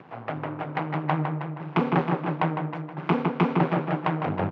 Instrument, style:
drum kit, neworleans